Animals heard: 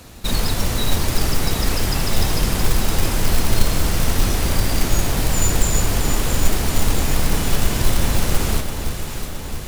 Black-throated Green Warbler, Golden-crowned Kinglet, Swainson's Thrush, Winter Wren